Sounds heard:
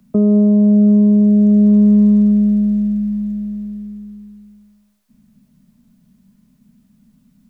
bass guitar, guitar, plucked string instrument, musical instrument, music